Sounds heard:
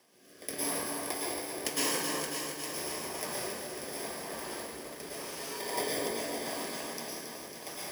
footsteps, light switch, window open close